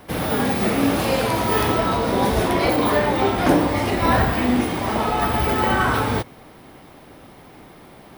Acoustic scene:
cafe